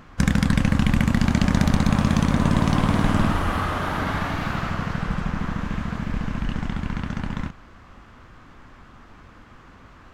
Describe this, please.
A recording of a road that is some meters from our house. Some cars and a motorbike is passing by.
motorbike, road, traffic, way